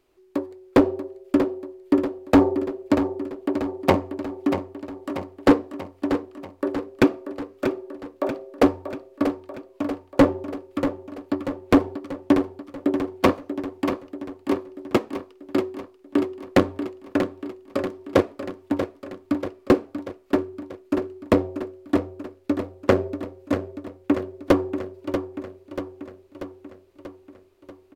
Drums percussions
Drums recorded with a Zoomrecorder.